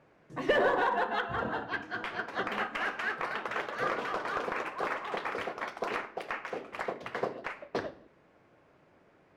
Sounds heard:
applause, crowd, laughter, human group actions, human voice